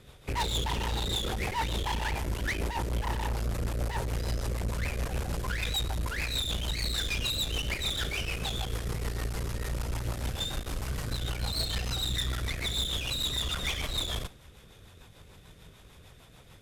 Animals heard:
Slate-colored Boubou, Sulphur-breasted Bushshrike, White-browed Robin-Chat